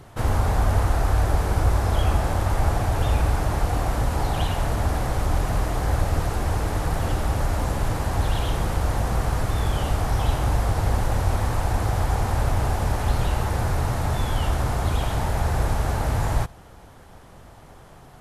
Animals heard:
Blue Jay, Red-eyed Vireo